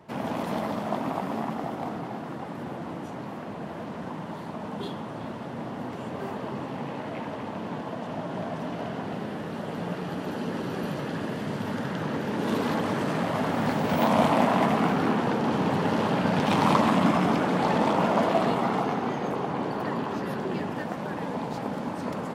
the sound of Kreschatik Street in Kiev, a stretch of which is cobbled, recorded with an iPhone4